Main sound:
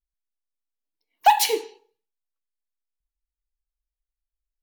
sneeze